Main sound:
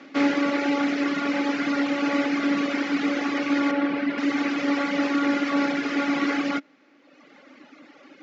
fan